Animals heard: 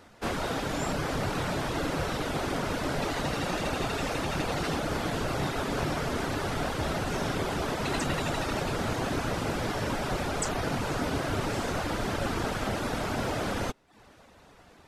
Hoffmann's Woodpecker